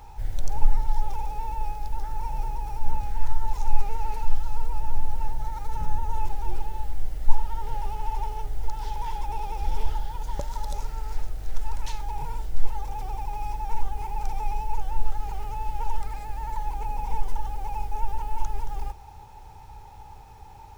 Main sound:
mosquito